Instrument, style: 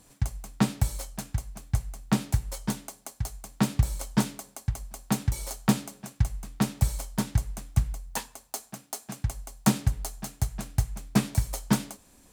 drum kit, funk